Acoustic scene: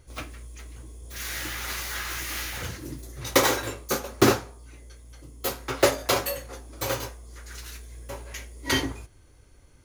kitchen